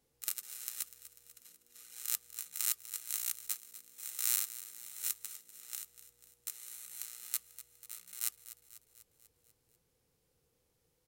Bug Zapper2
I found that a good way to get cool electrical sounds is with any commercial bug zapper.